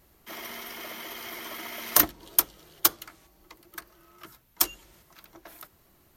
Loading a cassette to a vintage vcr (VHS) recorder. Plastic and mechanical sound